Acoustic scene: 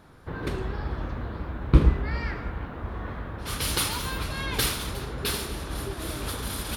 residential area